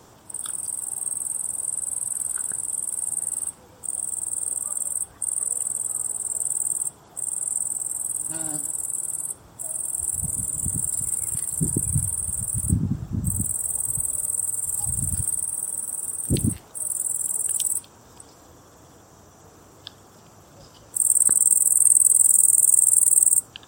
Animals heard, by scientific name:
Tettigonia viridissima